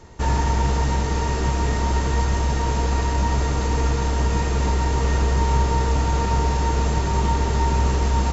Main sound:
fan